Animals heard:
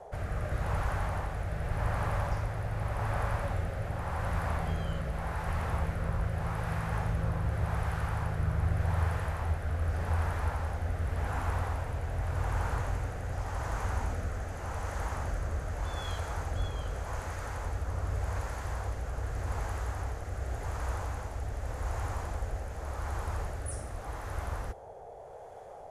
Blue Jay